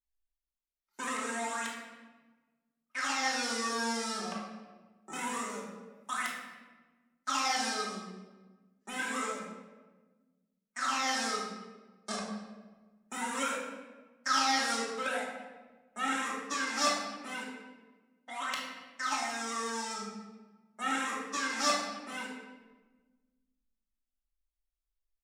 Groan Toy Long
I recorded my favorite odd groan toy. These are the long slides, some parts have the slap of the whistle hitting the end of the tube. Recorded with my Sennheiser 416 on a Tascam DR-680.
416, dr-680, field, groan, long, recording, sennheiser, short, slap, slide, tascam, toy